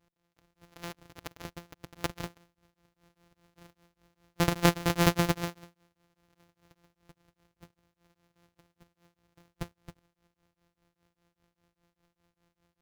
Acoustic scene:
kitchen